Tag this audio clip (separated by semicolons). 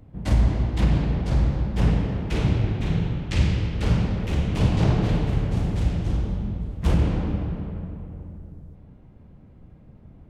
castle; chamber; footsteps; majestic; medieval; reverb